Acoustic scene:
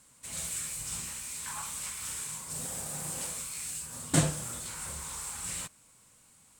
kitchen